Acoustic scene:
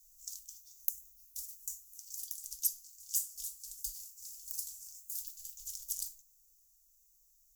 restroom